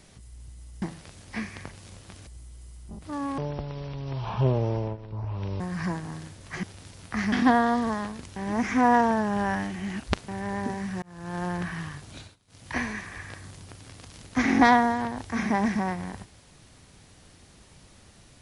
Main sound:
laughter